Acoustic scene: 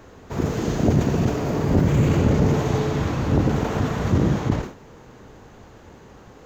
street